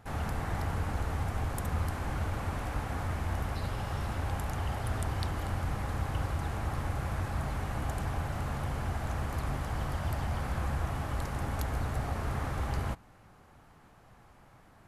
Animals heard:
American Robin, Red-winged Blackbird